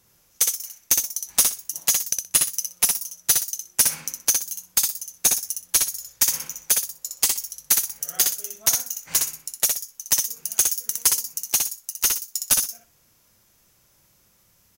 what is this
playing the spoons
metal, music, quick